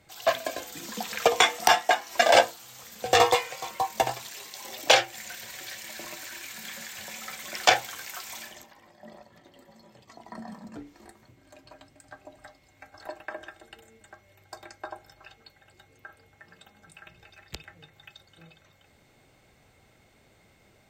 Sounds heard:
cutlery dishes, running water